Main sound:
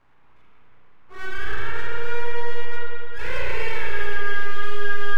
sigh